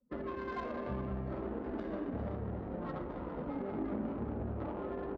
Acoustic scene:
cafe